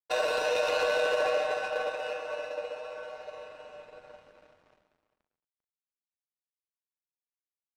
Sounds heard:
hi-hat, cymbal, percussion, musical instrument, music